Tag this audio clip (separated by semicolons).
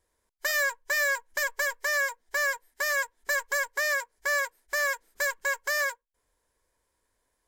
horn; klaxon; trumpet